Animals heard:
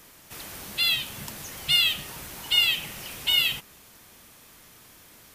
Red-fronted Barbet